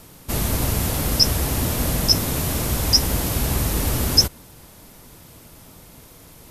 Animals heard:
White-crowned Sparrow